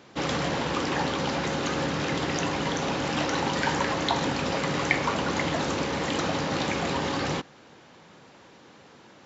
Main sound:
pump